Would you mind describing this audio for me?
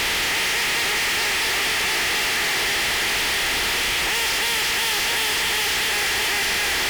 North Yorks Mallard Frenzy
A binaural recording of Mallard ducks at a fishing lake in the wilds of North Yorkshire (near Helmsley). There is an unexpected Pheasant 'take-off' at 1:24.
Recorded using a home-made pair of Primo EM172 binaural mics into a Zoom H2.n.
ambiance, binaural, duck, field-recording, Mallard, North-Yorkshire, Primo-EM172, Zoom-H2n